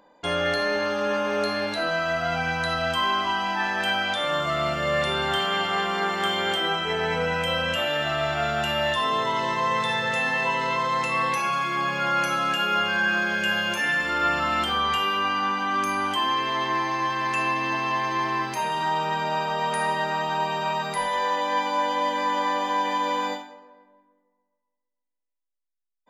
Colors of Light - Rainbow
This is a small piece of music I invented about the sun breaking through the clouds after the rain. Imagine the changing colors of light.
air, symphonic, fragment, breakthrough, ethereal, rainbow, change, color, light, sound, harmony, musical, organ, effect, sun, soundeffect